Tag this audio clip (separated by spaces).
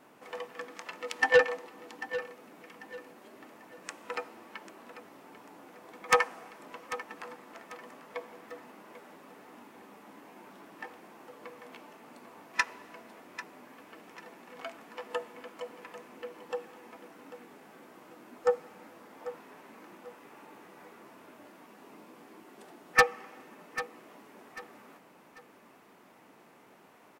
effect field-recording fx processed raindrops wet